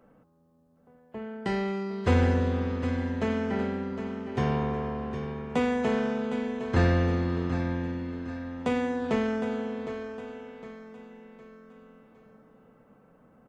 short piece of piano played in Garageband.